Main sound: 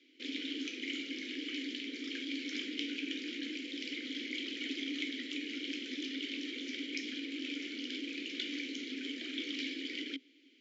pump